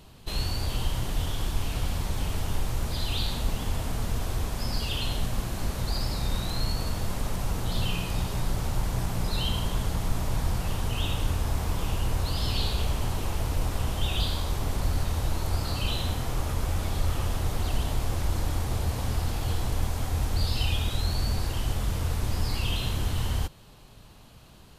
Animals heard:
Eastern Wood pewee, Red-eyed Vireo, Scarlet Tanager